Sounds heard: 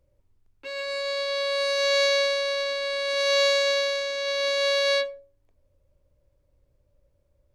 bowed string instrument, musical instrument, music